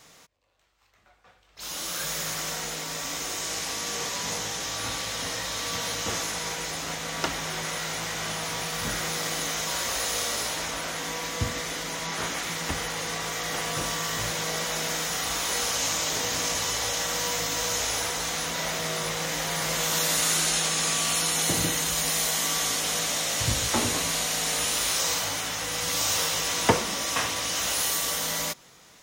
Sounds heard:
vacuum cleaner